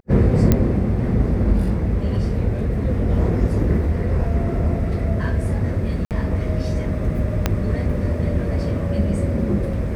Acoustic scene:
subway